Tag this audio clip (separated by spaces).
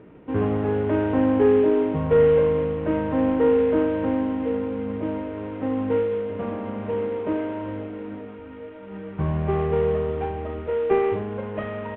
Uplifting Hopeful Keys Piano Happy Joy Smile Repeating